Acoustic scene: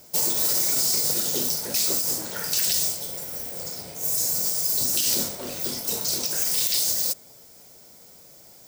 restroom